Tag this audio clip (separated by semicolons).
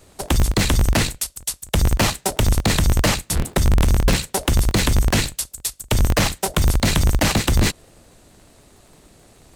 dance; breaks; big; funk; beat